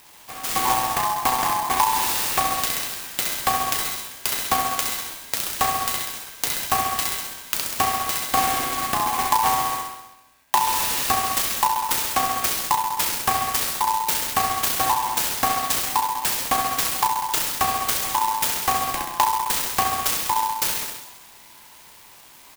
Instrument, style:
drum kit, jazz